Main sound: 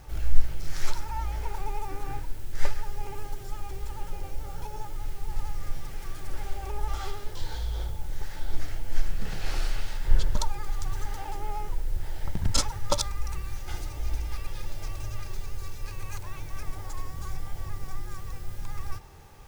mosquito